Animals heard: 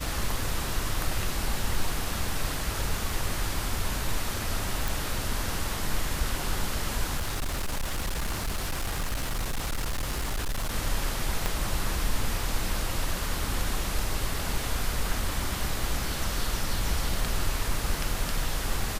Ovenbird